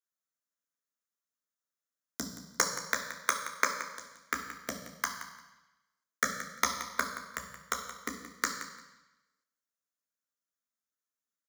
Claps03 FF052
One person clapping. Slight tinny quality, medium to fast tempo, low energy
clap-varations, Claps, clapping